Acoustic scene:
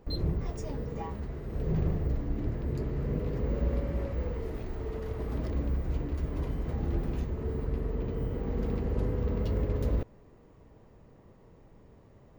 bus